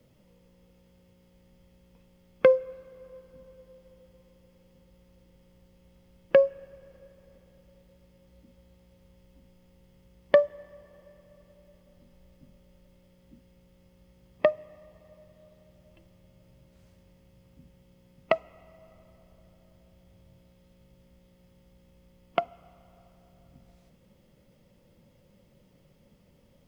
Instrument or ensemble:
electric guitar